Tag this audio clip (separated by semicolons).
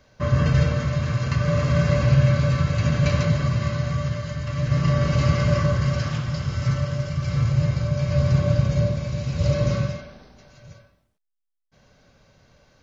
vault; drag; stone; field-recording; grind; crypt; foley; sarcophagus; foley-sound; ground; treasure; scrape; grinding; scraping; dragging; heavy; door; floor; basement